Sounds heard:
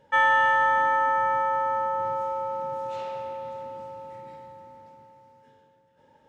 church bell, percussion, musical instrument, music, bell